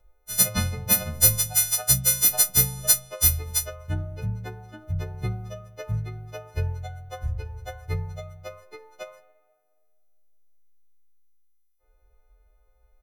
this shit is kinda groovy you should scat over it
sick, beatz, rap, screamo, cry, production, beats, hxc, death-metal, synth-punk, no-shame, beat